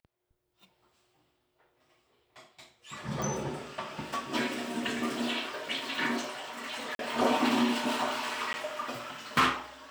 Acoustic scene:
restroom